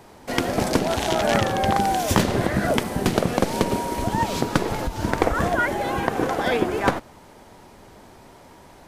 New Year's eve 2010 in Kreuzberg, Berlin. Fireworks flying about, exploding in trees making the snow drop on top of the Zoom H2. Very lively, lots of young people bringing crackers and champagne and having a good time in the freezing cold.